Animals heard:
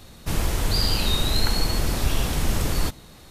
Black-throated Green Warbler, Eastern Wood pewee, Red-eyed Vireo